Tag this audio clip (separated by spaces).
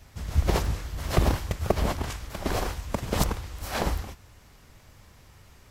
boot boots cold feet foot footstep footsteps noisy shoe shoes snow step steps walk walking winter